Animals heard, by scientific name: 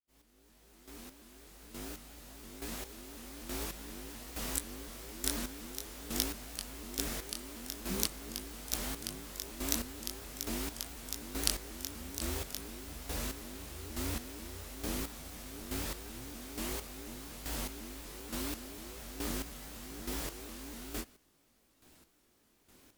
Poecilimon elegans